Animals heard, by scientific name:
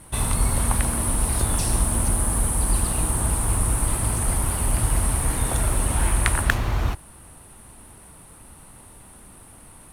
Okanagana rimosa